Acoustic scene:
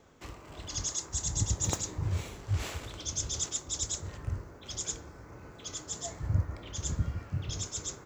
park